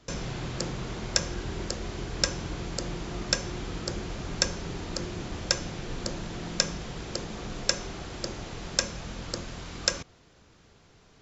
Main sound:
valve